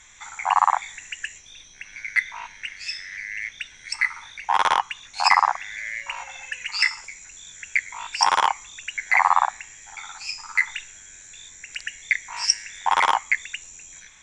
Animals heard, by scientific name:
Dendropsophus minutus, Leptodactylus podicipinus, Phyllomedusa sauvagii, Physalaemus albonotatus, Pithecopus azureus, Scinax fuscovarius